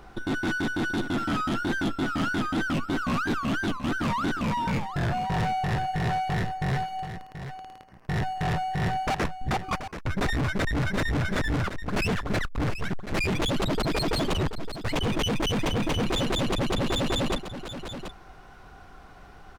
F Me FXC
circuit-bent, core, experimental, coleco, rythmic-distortion, just-plain-mental, bending, glitch, murderbreak